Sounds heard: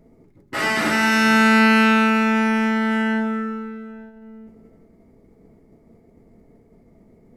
bowed string instrument, musical instrument, music